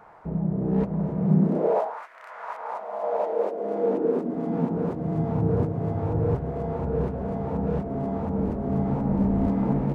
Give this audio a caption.
Unseen company within a fog bank. Created with twin2 & collision
[BPM: 62.5]
[Key: inharmonic chromatics]
Atmosphere, Cinematic, Company, Creepy, Dark, Death, Delay, Detune, Detuned, eerie, Evil, Fear, Fog, Fog-Bank, Horror, Horrorscape, Inharmonic, Mist, Revenant, Reverse, Scary, Shade, Stereo, uncanny, Unforseen, Unseen, Unseen-Company, Visitant